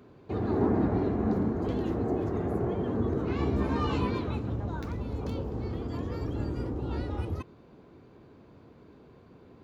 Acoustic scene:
residential area